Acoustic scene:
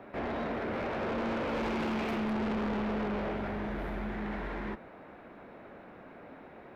street